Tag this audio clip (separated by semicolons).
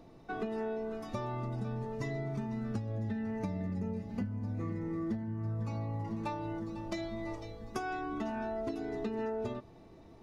Schumann; Classical; Guitar